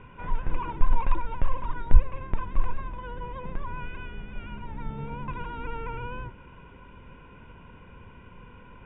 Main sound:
mosquito